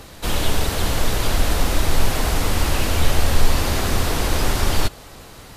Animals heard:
Black-throated Blue Warbler, Ovenbird